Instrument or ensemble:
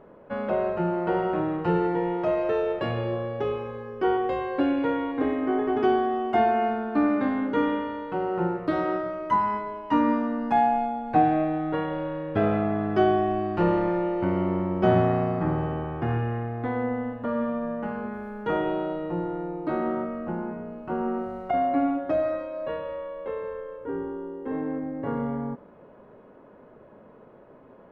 solo piano